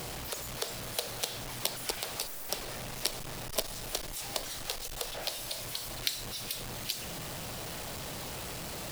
pigeon footsteps on parquet floor
Footsteps of a pigeon walking on a parquet floor.
Recording device: Pixel 4 XL
footsteps, walking, step, steps, hardwood, bird, walk, parquet, noise, floor, wood, feet, pigeon